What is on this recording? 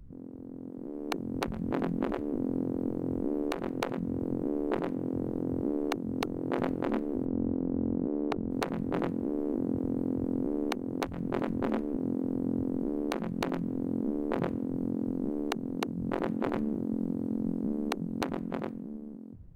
Robot marche 20
Marching robots, they weren't that terrible, but I still snuck out to the cave. Op-z experiments
android, automation, command, conveyor, cyborg, droid, electronic, interface, machine, Marche, music, opz, robot, robotic, spaceship, transporter